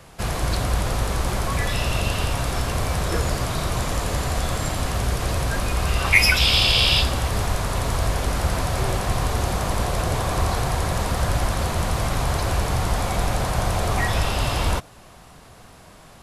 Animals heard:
Red-winged Blackbird, Song Sparrow